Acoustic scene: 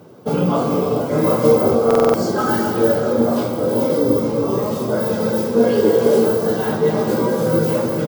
crowded indoor